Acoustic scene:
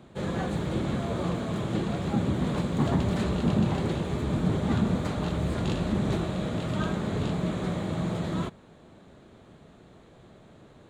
subway